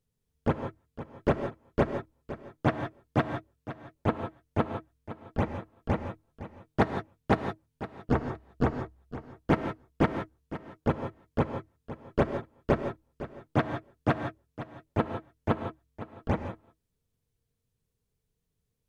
16 Bar Guitar Snare with Delay at 88bpm
(use PO-12 018)
operator, drum-loop, pocket, ibanez, drum, beat, organ, rhythm, distortion, engineering, maneki, clean, neko, teenage, Monday, 88bpm, snare, drums, mxr, guitar, cheap, rg2620, po-12, percussion-loop, machine, loop